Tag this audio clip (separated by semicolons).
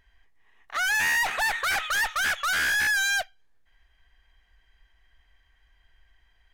giggle; female; laughing; laugh